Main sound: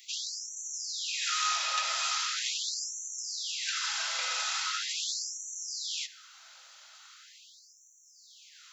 slide rail